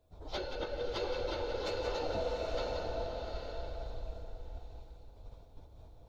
Shaking Gate (slowed)
Shaking a metal chain link gate. SonyMD (MZ-N707) Slowed down in Sound Forge to sound BIGGER.